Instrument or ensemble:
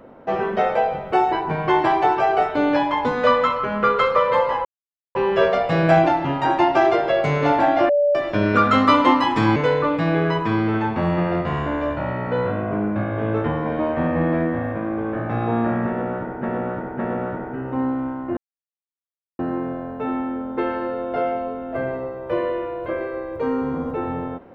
solo piano